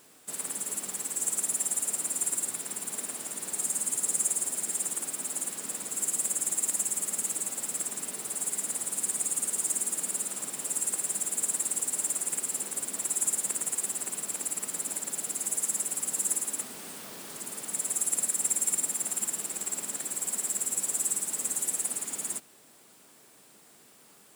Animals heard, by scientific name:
Tettigonia cantans